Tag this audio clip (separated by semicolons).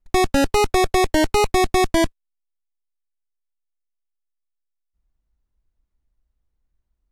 school; found; old; item; 8-bit; classic